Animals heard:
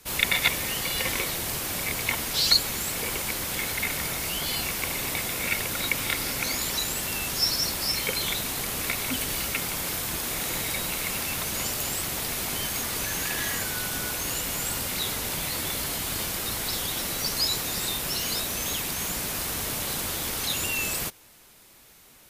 Blue-naped Mousebird, Meyer's Parrot, Red-cheeked Cordonbleu, Red-rumped Swallow, Superb Starling